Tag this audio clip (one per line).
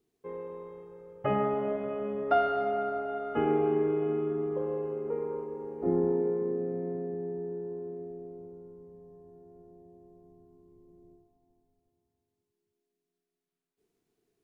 sorrow
sadness
melancholy